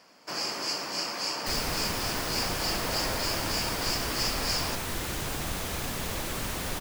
summer atmosphere full of cicadas. Recorded in mono with a Rode videomic.
mono, summer, cicada